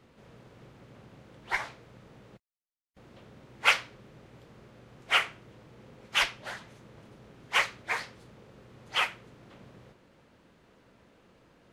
thin reeds of bamboo, swished to make sound of punch before landing, sword swing etc.
Recorded with a Zoom H24n.
bamboo, before, punch, slice, strike, swing, swish, swoosh, sword, sword-slash, woosh